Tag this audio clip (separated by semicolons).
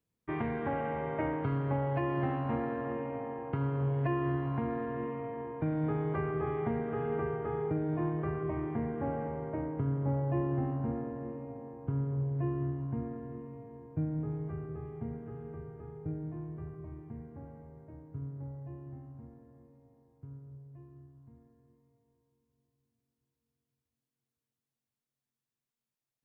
ambience; japan; loop; music; Piano; song; string; summer